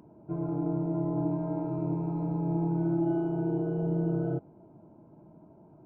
Glass Aquaphone Drone 2
An evolving, resonant drone, derived from bowed water phone and resonant wine-glass sounds. Processed with granular synthesis and edited in BIAS Peak.
ambient, drone, evolving, glassy, metallic, resonant, soundscape, space